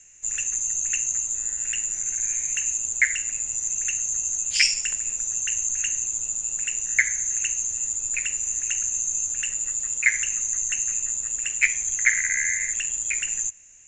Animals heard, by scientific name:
Dendropsophus minutus, Leptodactylus podicipinus, Pithecopus azureus